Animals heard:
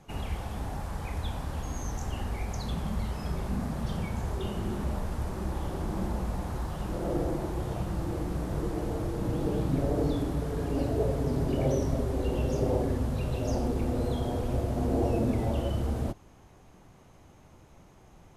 Gray Catbird